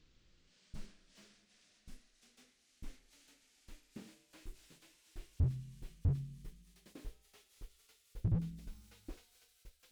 A long Jazz brush-loop at 145 bpm
brush, loops, drum, acoustic, jazz